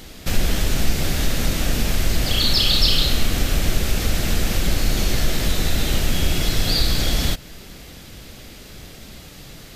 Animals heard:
Eastern Wood pewee, Mourning Warbler, White-throated Sparrow